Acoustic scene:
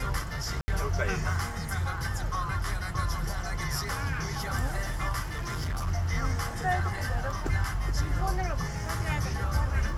car